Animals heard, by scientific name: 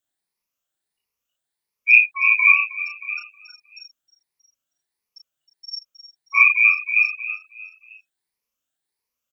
Boana albomarginata, Phyllomedusa distincta